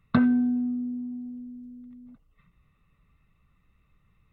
Tones from a small electric kalimba (thumb-piano) played with healthy distortion through a miniature amplifier.
amp, bleep, blip, bloop, contact-mic, electric, kalimba, mbira, piezo, thumb-piano, tines, tone